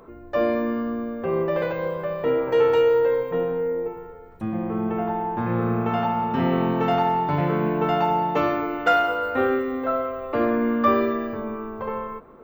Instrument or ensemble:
solo piano